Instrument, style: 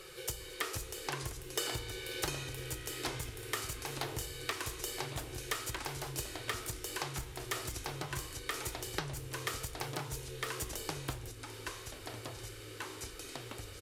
drum kit, afrocuban